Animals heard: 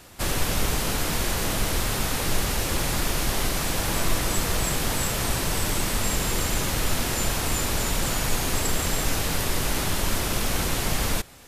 Golden-crowned Kinglet